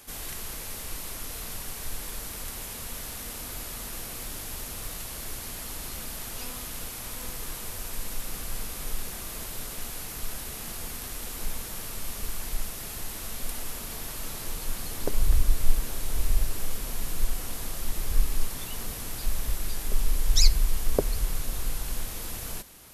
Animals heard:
Hawaii Amakihi